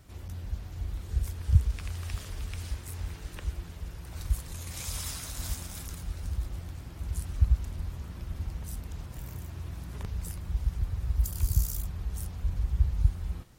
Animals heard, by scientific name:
Chorthippus albomarginatus